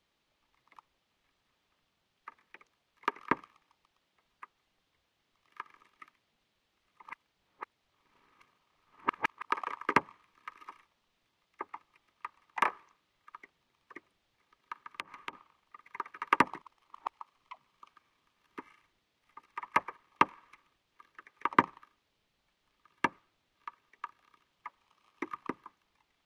Field recording from an island just outside Helsinki, Finland. Ice is almost melted, just thin layers left.. It was a sunny day so ice kept craking, some light waves. Almost no wind.
Hydrophone -> Tascam HD-P2, light denoising with Izotope RX7
craking, field-recording